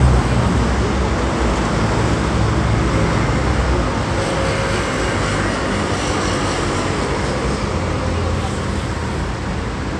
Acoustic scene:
street